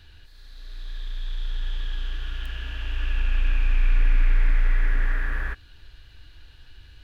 electronic musical instrument opening Am Anfang war 1
electronic musical instrument opening
electronic, instrument, musical, opening, synthesizer